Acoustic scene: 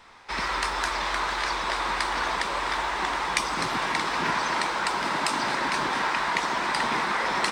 park